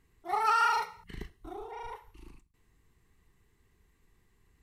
Cat meow sfx
animal, purring, cat, kitty, kitten, pet, meow, me